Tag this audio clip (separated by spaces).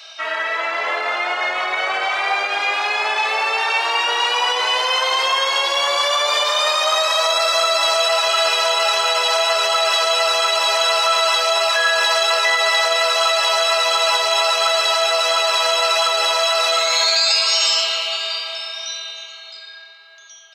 cinematic compositing movie start film